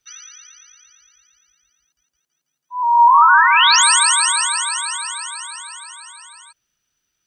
Sci Fi Wooshes ascending 02
3/5 - a retro sounding warp/woosh sci-fi sound effect with delay.
up, underwater, delay, space, sfx, digital, whoosh, future, sound-effect, sci-fi, woosh, effect, soundesign, ascending, magic, warp, synth, fx, electronic, TV, retro